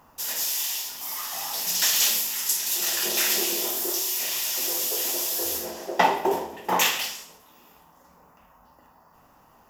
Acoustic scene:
restroom